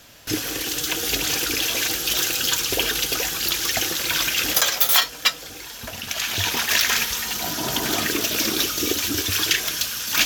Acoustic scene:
kitchen